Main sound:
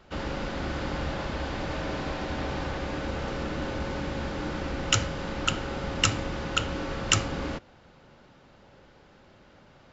valve